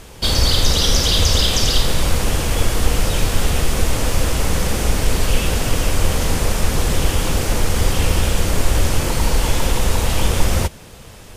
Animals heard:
Black-throated Green Warbler, Ovenbird, Red-eyed Vireo, Yellow-bellied Sapsucker